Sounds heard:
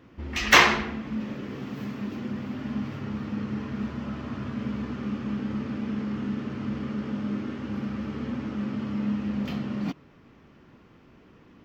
door open close